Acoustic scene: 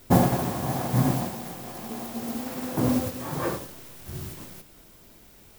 elevator